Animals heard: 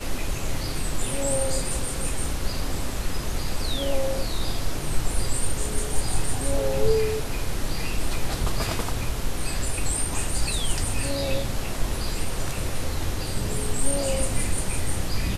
Chestnut-capped Brushfinch, unidentified bird